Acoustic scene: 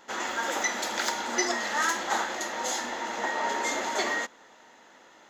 crowded indoor